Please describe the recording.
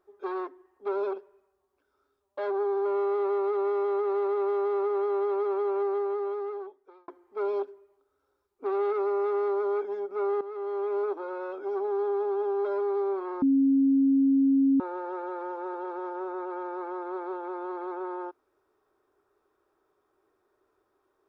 morning azan
Place: Bereske, Tatarstan, Russan Federaton.
Date: August 2012.
village, azan, human, nature, field-recording, voise